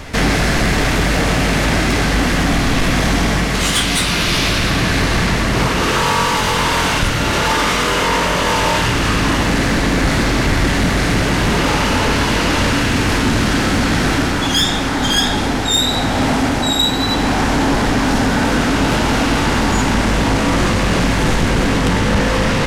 collab-20220510 Benzinera Cars Humans Nice Simple
Urban Ambience Recording in collab with La Guineueta High School, Barcelona, April-May 2022. Using a Zoom H-1 Recorder.
Simple, Humans, Nice